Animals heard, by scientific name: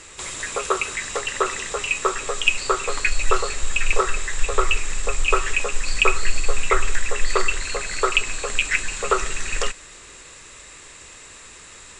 Boana bischoffi, Boana faber, Boana leptolineata, Sphaenorhynchus surdus